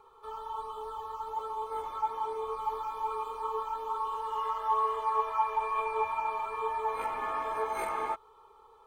A heavenly (kinda) drone sound, using offthesky's windchime sound stretched out with its pitch lowered, layered with a light chorus in the background.
ambient, chant, drone, heavenly, holy